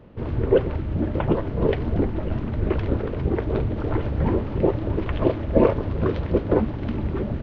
toxic area
Processed version of sample
to make it sound thick and dirtier. Its th sound of a sulfur hotspring with pitch changed